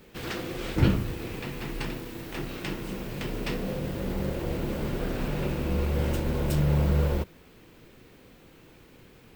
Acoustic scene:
elevator